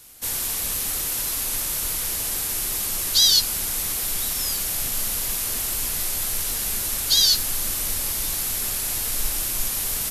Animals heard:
Hawaii Amakihi, Hawaiian Hawk